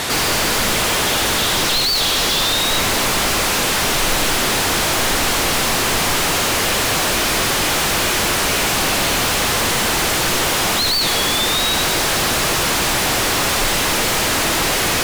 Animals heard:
Eastern Wood pewee, Ovenbird, Pine Warbler